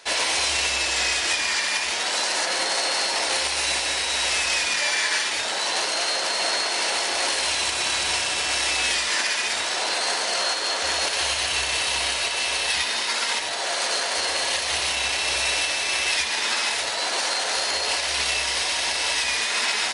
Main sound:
power drill